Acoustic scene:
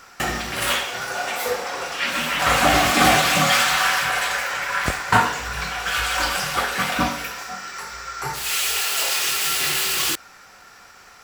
restroom